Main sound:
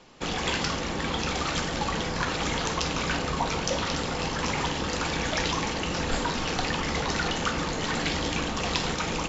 pump